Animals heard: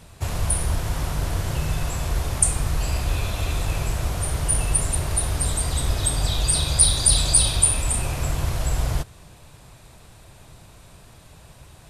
Ovenbird, unidentified bird